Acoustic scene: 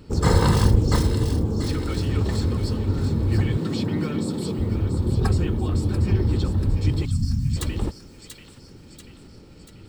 car